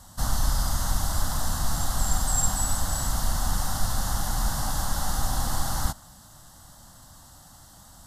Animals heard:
Black-throated Green Warbler, Golden-crowned Kinglet